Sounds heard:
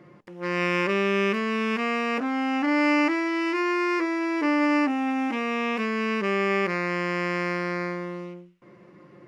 wind instrument and woodwind instrument, musical instrument, music